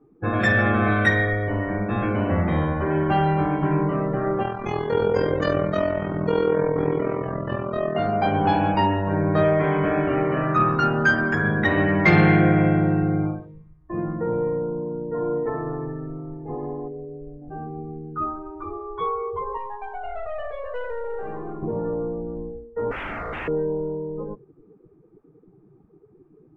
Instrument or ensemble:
solo piano